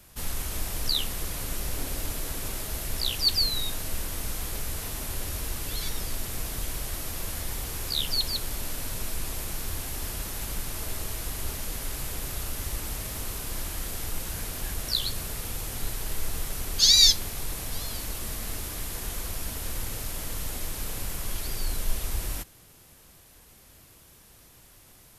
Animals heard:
Eurasian Skylark, Hawaii Amakihi